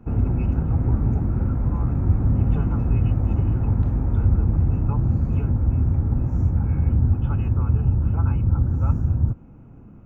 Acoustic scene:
car